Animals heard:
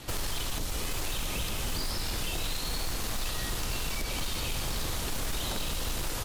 Eastern Wood pewee, Hermit Thrush, Red-eyed Vireo